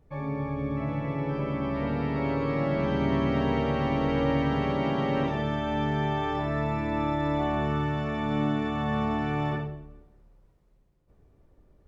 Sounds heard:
organ, keyboard (musical), musical instrument, music